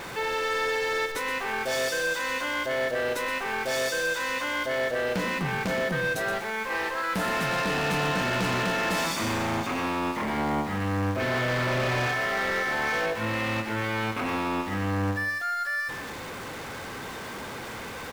Codey of Dusk
Song that includes many instruments, including Trumpet and drums
score, trumpet, experiment